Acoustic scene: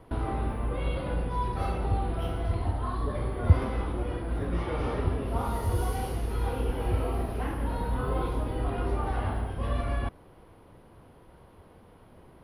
cafe